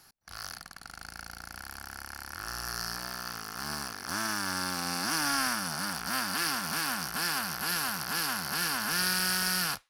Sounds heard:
tools